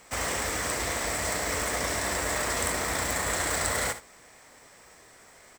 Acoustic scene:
street